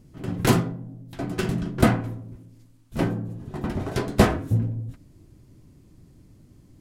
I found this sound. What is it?
Tapping shaking and gently slamming a metal jar.
hit, shake, tapping